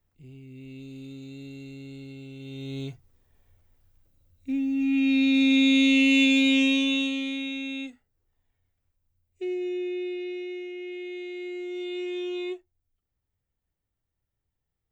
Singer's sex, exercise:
male, long tones